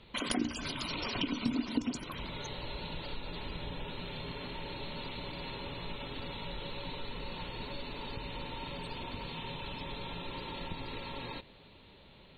Toilet Flush Tank Fill
Toilet flushing tank filling to shut-off
flush, noise, toilet, water